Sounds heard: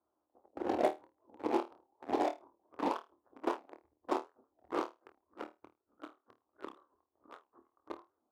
chewing and mastication